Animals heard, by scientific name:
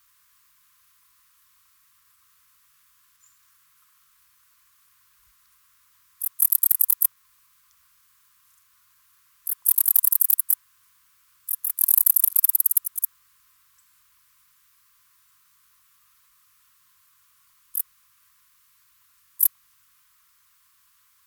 Pholidoptera griseoaptera